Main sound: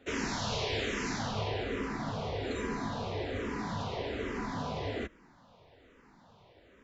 fan